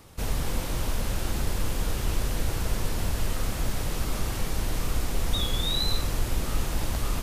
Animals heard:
American Crow, Eastern Wood pewee